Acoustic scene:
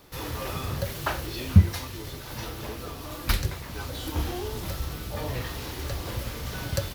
restaurant